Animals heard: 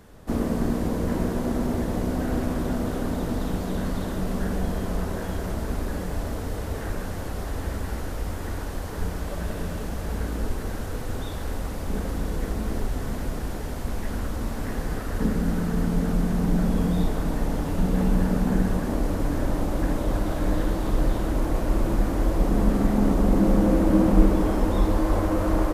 Black-throated Green Warbler, Blue Jay, Blue-headed Vireo, Ovenbird